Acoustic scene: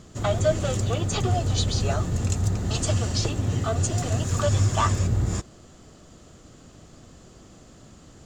car